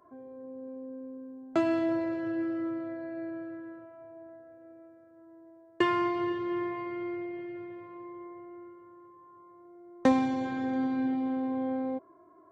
Really static piano notes i created for my intern aswel!
All things i created for my intern needed to be static and easy to follow